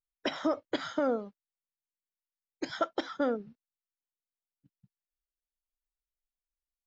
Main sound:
cough